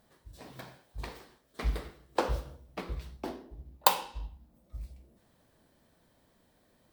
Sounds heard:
door open close, footsteps, light switch